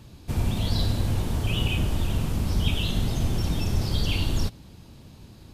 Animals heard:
Indigo Bunting, Red-eyed Vireo